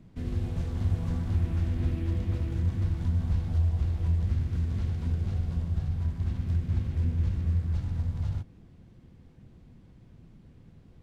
Strings with Percussion
Rhythm with the light sound of strings and no melody. Might be good background music as it's not too demanding of attention.
music, strings, dramatic, background, orchestral, film, ambient, instrumental, pad, percussion, ambience, rhythm